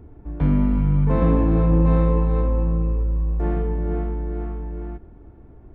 jazzy_drum&base.;
Syths:Ableton live,silenth1,Reason.